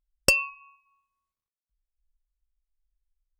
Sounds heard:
tap, glass